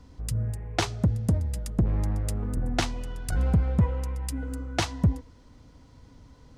Dark Beat Synth Electro Atmo Ambience Drama Rap Slow Cinematic Music Surround
Ambience, Ambient, Atmo, Atmosphere, Beat, Drone, Electro, Film, Movie, Music, Rap, Slow, Surround